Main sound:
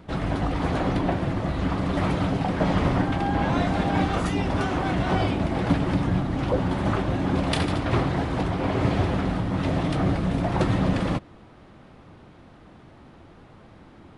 ship or boat